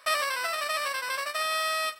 Sounds of electronic toys recorded with a condenser microphone and magnetic pickup suitable for lofi looping.
loop, loops, lofi, toy, electronic